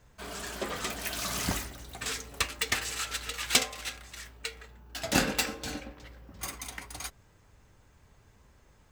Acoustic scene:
kitchen